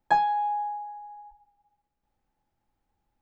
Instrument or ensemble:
folk harp